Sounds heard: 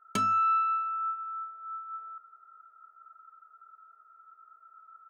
acoustic guitar, guitar, plucked string instrument, musical instrument, music